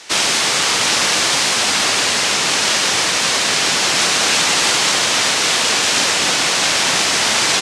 Recorded in Iceland.
Recorder: TASCAM
Microphone: Senheiser